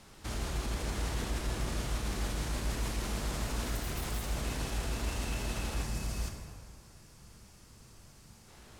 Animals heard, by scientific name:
Ephippigerida areolaria